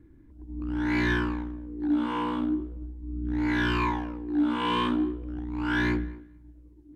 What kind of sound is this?
Recorded with a guitar cable, a zoom bass processor and various surfaces and magnetic fields in my apartment. This is waving it in front of my monitor.... sounds sorta like a light saber...